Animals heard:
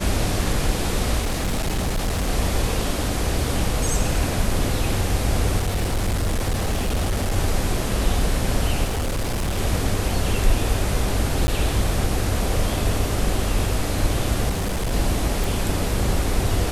Northern Cardinal